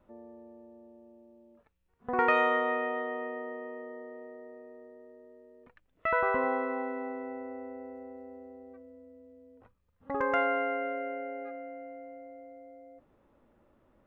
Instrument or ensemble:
electric guitar